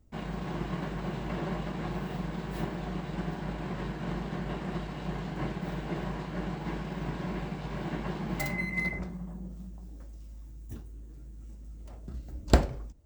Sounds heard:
microwave, wardrobe drawer open close